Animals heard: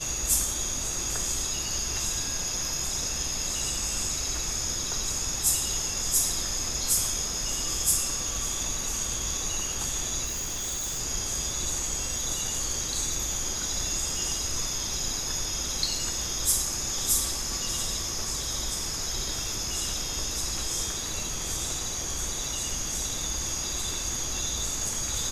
Amazonian Pygmy-Owl, Bartlett's Tinamou